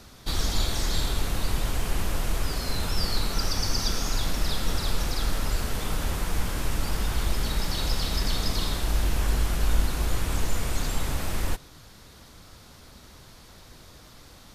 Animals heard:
Black-throated Blue Warbler, Blackburnian Warbler, Ovenbird